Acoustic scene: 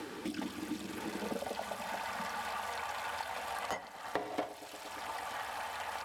kitchen